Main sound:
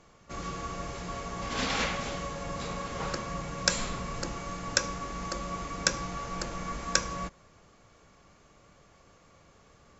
valve